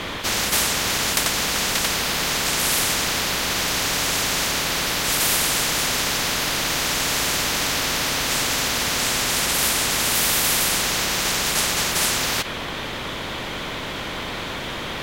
Wind and rain during taifun
Wind and rain recorded with ZOOM H2N in my appartment during a taifun in Yokohama.
taifun, rain, wind, field-recording, japan